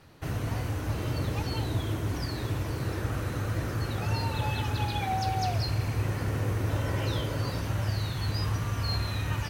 gutierrez mpaulina baja fidelidad parque aire libre
Park mothers and children
playground, park-ambiance, children